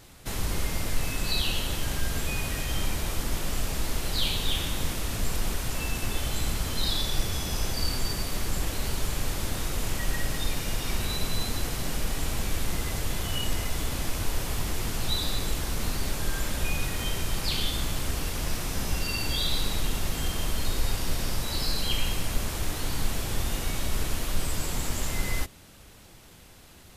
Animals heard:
Black-capped Chickadee, Black-throated Green Warbler, Blue-headed Vireo, Eastern Wood pewee, Hermit Thrush